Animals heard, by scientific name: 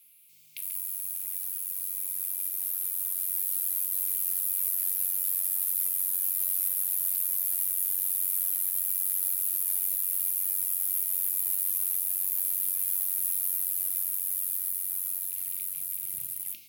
Roeseliana ambitiosa